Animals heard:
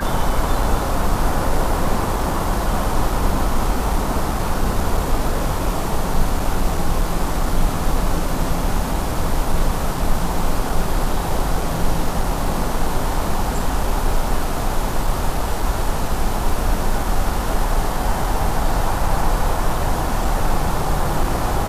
Hermit Thrush